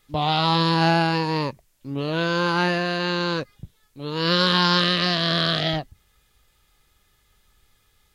This is a recording of my friend who can make an incredible Llama/Sheep/Goat sound